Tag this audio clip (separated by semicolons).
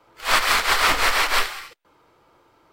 leaf; leaves; rustle; rustling; shake; tree; wind